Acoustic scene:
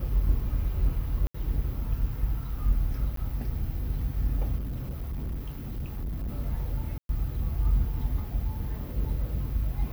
residential area